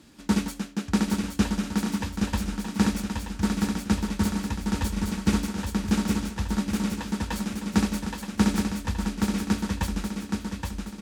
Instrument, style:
drum kit, latin